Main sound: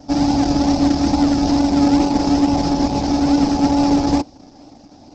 fan